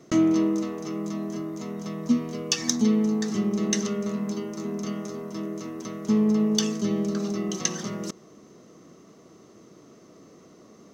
FDG Guitar
A collection of samples/loops intended for personal and commercial music production. All compositions where written and performed by Chris S. Bacon on Home Sick Recordings. Take things, shake things, make things.
looping, loops, drums, whistle, indie, percussion, sounds, Folk, samples, loop, bass, voice, synth, Indie-folk, piano, original-music, beat, free, guitar, melody, acoustic-guitar, harmony, drum-beat, rock, vocal-loops, acapella